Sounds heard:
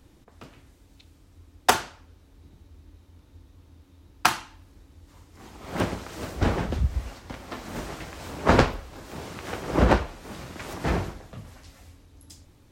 light switch